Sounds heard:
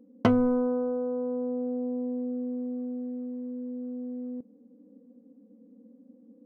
acoustic guitar, guitar, plucked string instrument, musical instrument, music